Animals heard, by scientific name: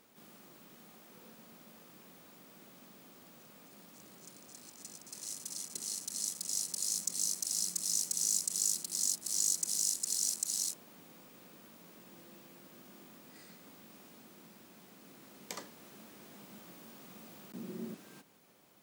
Chorthippus mollis